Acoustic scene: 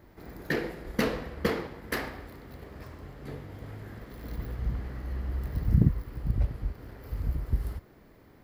residential area